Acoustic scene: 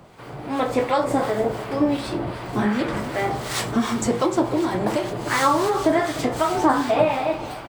elevator